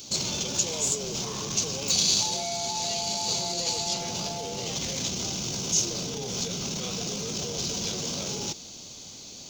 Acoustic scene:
subway